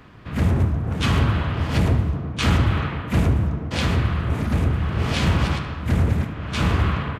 Flesh Factory Nightmare
Industrial sounding rhythmic thumping sfx.
thumping, mechanical, industrial, rythmic